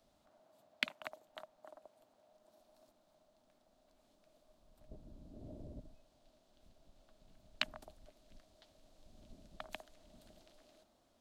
Rock with EQ
A recording of a small rock hitting other small rocks with the Zoom H6 with the included XY mic. The EQ has been changed to try to make it sound more mechanical.
field-recording, nature, rocks, stereo